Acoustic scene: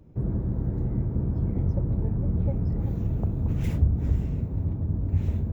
car